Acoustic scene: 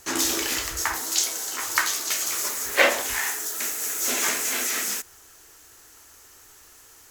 restroom